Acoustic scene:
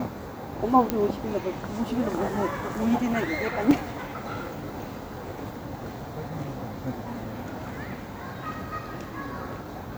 park